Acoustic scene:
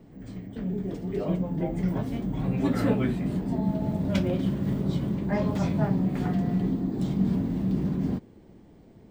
elevator